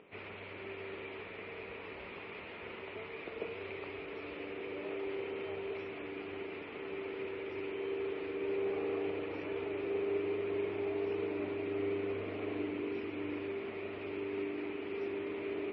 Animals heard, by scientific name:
Chorthippus brunneus